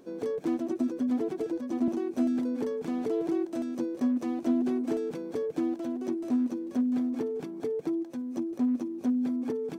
two short guitar riffs (nylon strings) assembled together at random, then tweaked in several ways (repeated, changed tempo, pan, volume) to give the appearance of something that was made carefully.